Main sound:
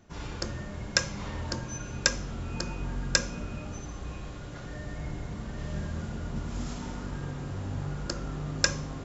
valve